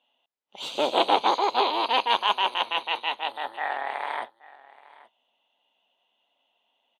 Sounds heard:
laughter, human voice